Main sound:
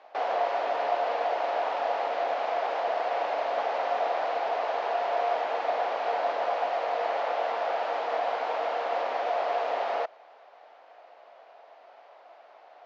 fan